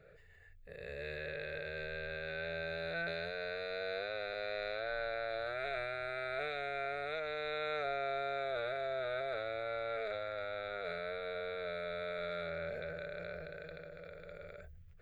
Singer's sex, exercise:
male, scales